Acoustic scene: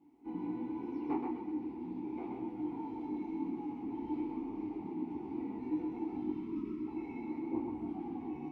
cafe